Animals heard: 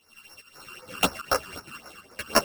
Red-billed Leiothrix